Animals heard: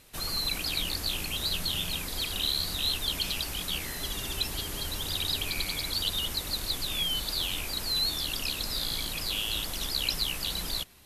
Erckel's Francolin, Eurasian Skylark